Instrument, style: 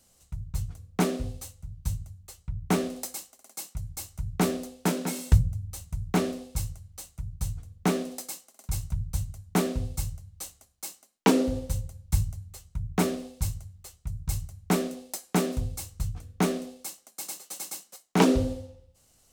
drum kit, hiphop